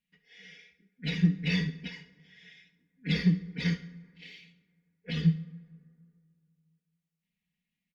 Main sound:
cough